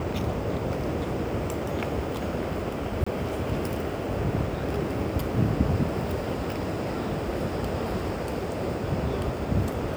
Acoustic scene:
park